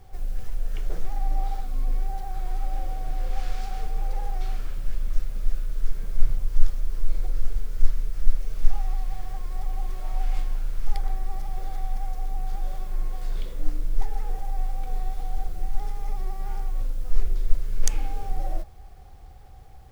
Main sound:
mosquito